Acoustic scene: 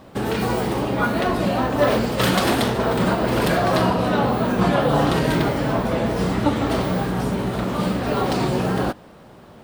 crowded indoor